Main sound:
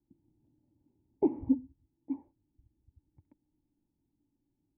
cough